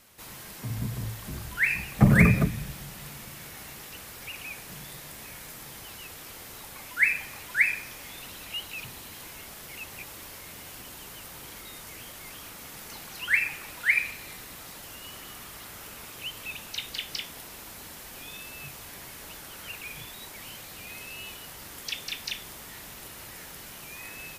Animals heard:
Gray-backed Camaroptera, Slate-colored Boubou